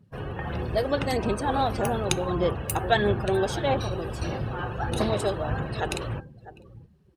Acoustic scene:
restaurant